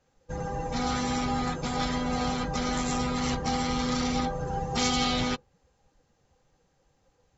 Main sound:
slide rail